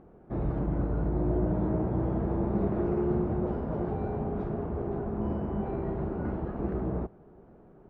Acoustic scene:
bus